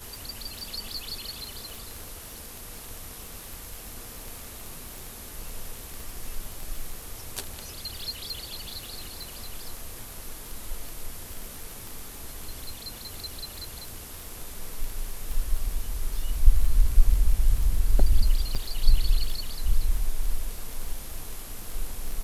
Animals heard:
Hawaii Amakihi